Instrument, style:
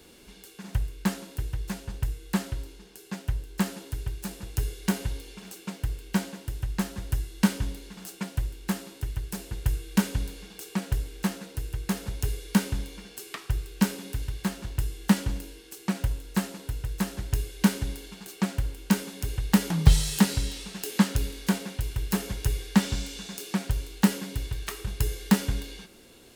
drum kit, afrobeat